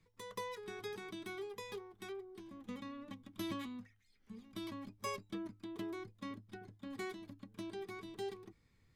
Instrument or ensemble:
acoustic guitar